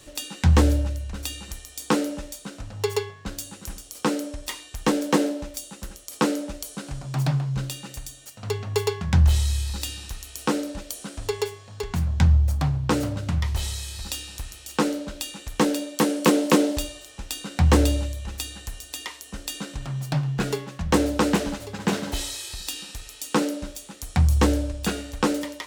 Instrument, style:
drum kit, latin